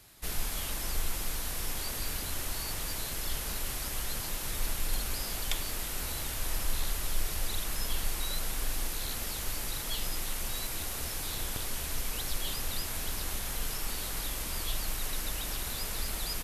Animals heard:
Eurasian Skylark, Hawaii Amakihi